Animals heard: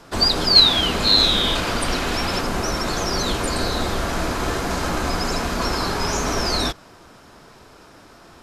Rufous-collared Sparrow